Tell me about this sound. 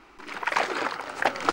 Water bottle 3
3, bottle